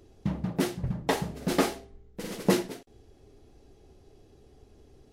second line drum beat with floor tom
A short drum beat of second line style, with snare and floor tom. Ludwig Supraphonic.
beat, drum, tom, floor, second, line, 2nd